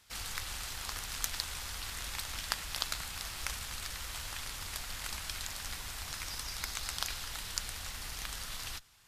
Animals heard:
Chestnut-sided Warbler